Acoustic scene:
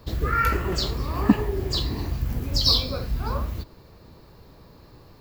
park